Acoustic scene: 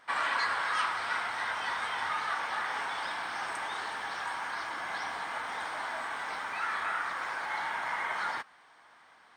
residential area